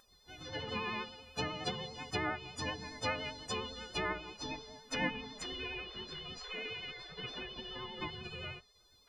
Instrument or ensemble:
solo piano